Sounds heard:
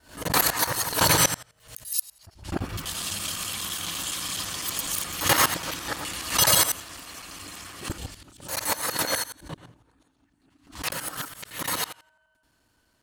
cutlery dishes, running water, wardrobe drawer open close